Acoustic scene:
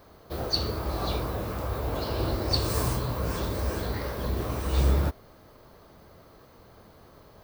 park